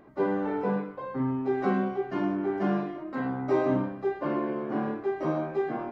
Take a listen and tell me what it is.
Piano Bar 1
Bar, House, Piano